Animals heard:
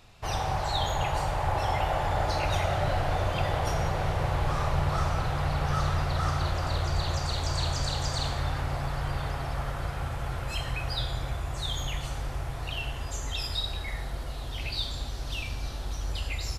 Gray Catbird, Ovenbird